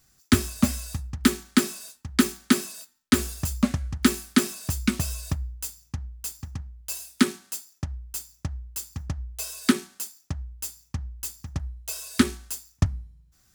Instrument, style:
drum kit, funk